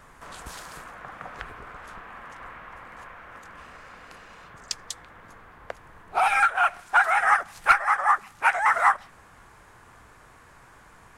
Ben Shewmaker - Noisy Dog
Noisy dog that used to live nearby
animals, dog